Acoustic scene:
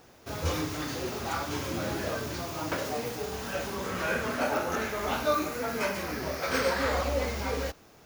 restaurant